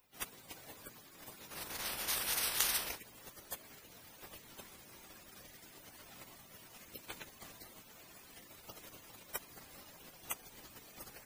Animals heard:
Black-and-white Warbler